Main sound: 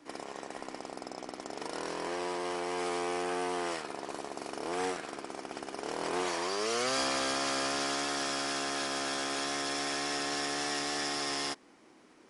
chainsaw